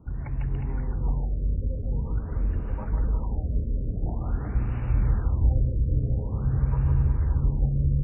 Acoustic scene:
car